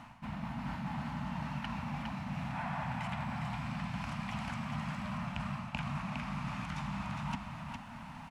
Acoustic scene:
residential area